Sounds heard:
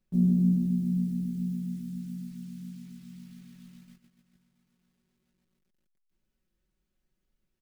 drum, percussion, musical instrument, music